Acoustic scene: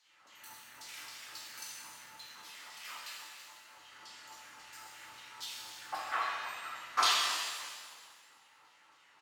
kitchen